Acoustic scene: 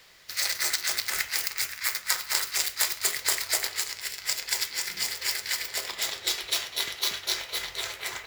restroom